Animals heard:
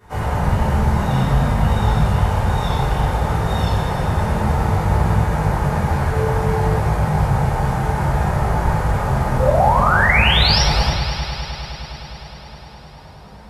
Blue Jay